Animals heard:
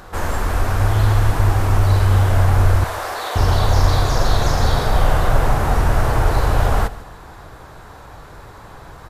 Blackburnian Warbler, Ovenbird, Red-eyed Vireo